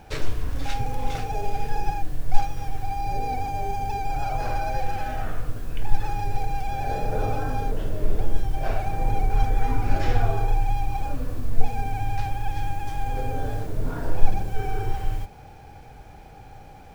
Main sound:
mosquito